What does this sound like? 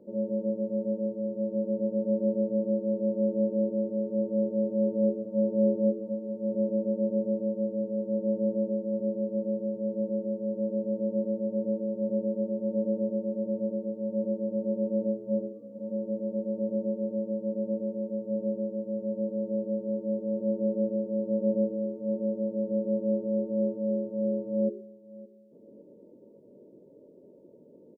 Digital Manipulated Violin (C4/~260Hz)
This is a recording of a violin playing C4, with digital FX added onto it.
digital, electronic, violin